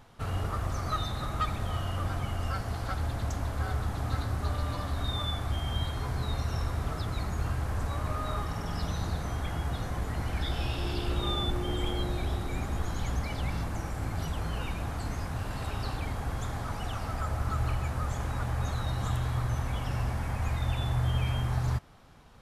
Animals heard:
Black-capped Chickadee, Canada Goose, Gray Catbird, Red-winged Blackbird, Song Sparrow